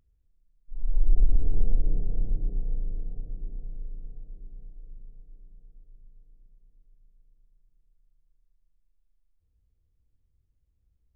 A dark suspenseful drone